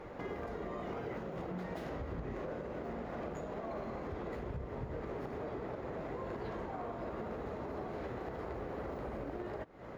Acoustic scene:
crowded indoor